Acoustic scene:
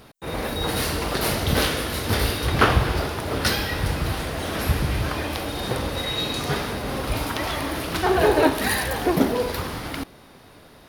subway station